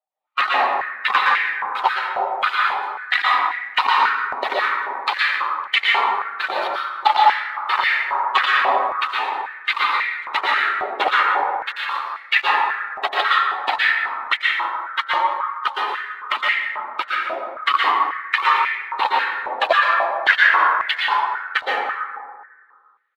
Footsteps Snow 02
Recorded footsteps in the snow using a Zoom H2N and X/Y pickup pattern.